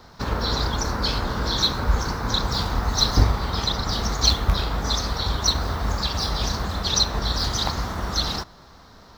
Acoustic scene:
park